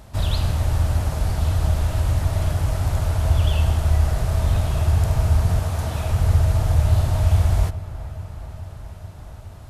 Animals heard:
Red-eyed Vireo